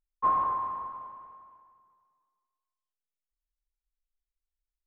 Sonar / Echolot sound created with Apple Logic's ES P Synthesizer.
u-boot, ping